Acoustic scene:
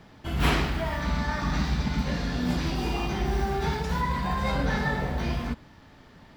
restaurant